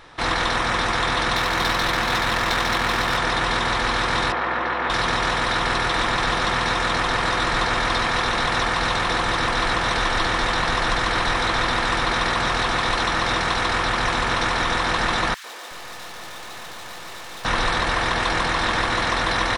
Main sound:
truck